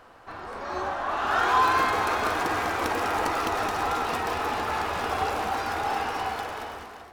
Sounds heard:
crowd, human group actions